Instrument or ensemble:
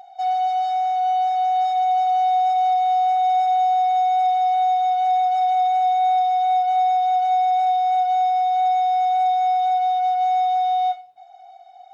baroque alto recorder